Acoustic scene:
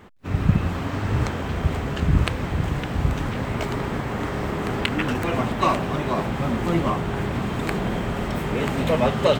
street